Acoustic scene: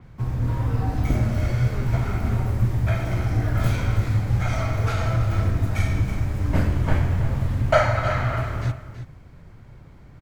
crowded indoor